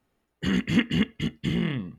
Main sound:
throat clearing